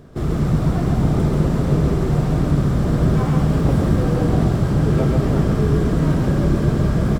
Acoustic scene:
subway